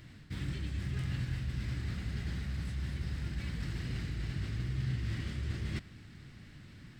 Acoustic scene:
street